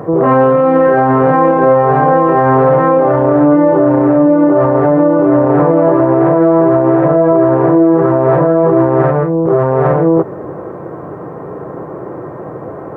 horns main theme
riff, electronica, soundscape, synth